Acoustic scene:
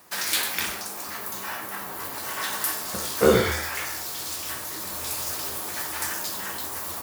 restroom